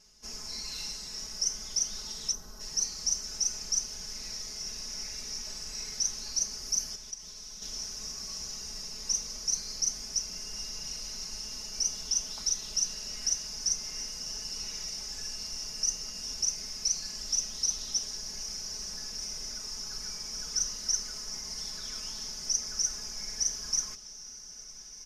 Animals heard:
Black-faced Antthrush, Dusky-capped Greenlet, Gray Antbird, Hauxwell's Thrush, Screaming Piha, Thrush-like Wren, unidentified bird